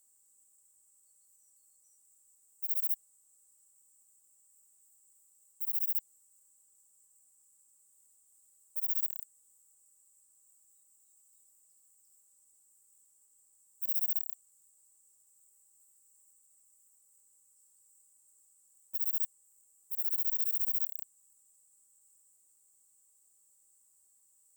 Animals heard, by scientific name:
Platycleis affinis